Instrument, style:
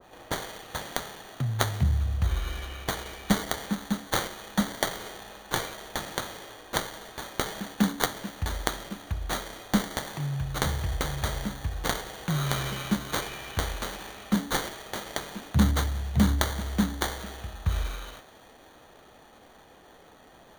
drum kit, jazz